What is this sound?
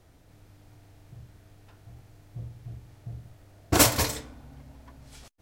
Pop up Toaster
Electric Toaster pops up
Pop, kitchen, toaster, up, boing